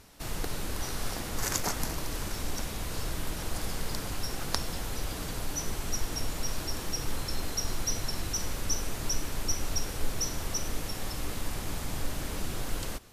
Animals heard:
Red Squirrel